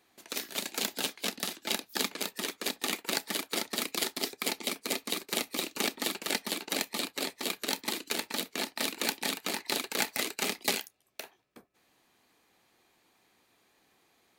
Two computer speakers rubbing together
class, MTC500-M002-s14, sounds